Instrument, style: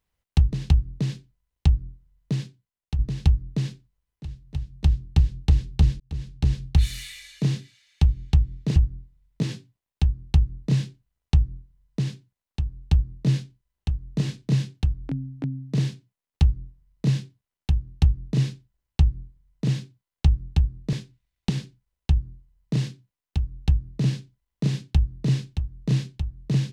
drum kit, rock